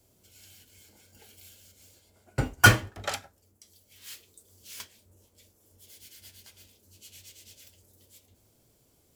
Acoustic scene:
kitchen